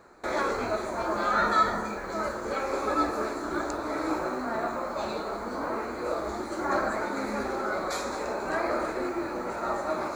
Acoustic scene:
cafe